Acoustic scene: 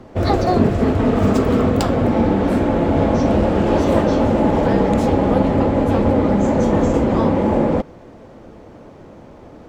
bus